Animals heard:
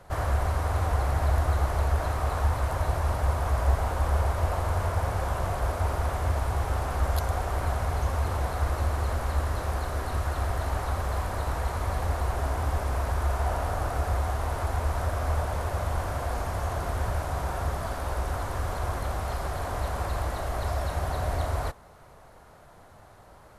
Black-capped Chickadee, Northern Cardinal